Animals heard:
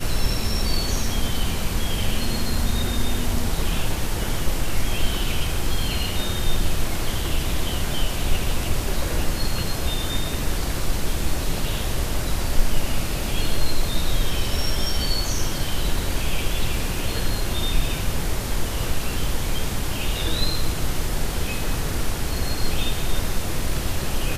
American Robin, Black-capped Chickadee, Black-throated Green Warbler, Blue Jay, Eastern Wood pewee, Red-eyed Vireo, Winter Wren